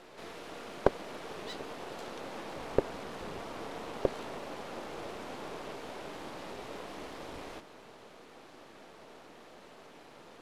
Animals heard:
Hawaii Amakihi